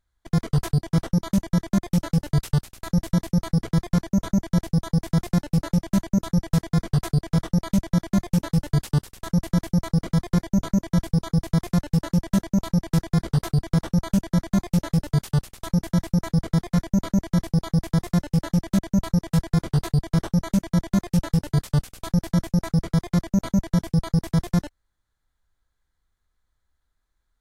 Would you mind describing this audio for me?
Chase 8-Bit
This is my next 8-Bit-Chasing sound made with FamiTracker. This Sound can be used in 8-Bit games, or just for listening (Not for too long).